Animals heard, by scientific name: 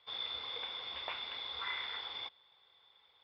Boana albopunctata